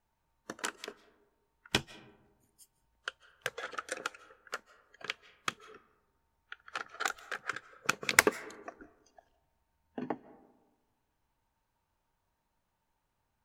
putting in batteries
me putting new batteries in my alarm clock. Recorded and edited in Audacity.
Bizinga